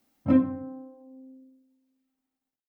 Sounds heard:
bowed string instrument, musical instrument, music